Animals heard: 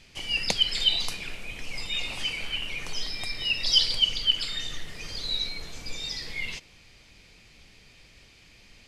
Apapane, Red-billed Leiothrix, Warbling White-eye